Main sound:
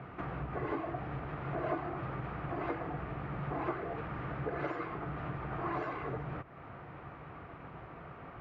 slide rail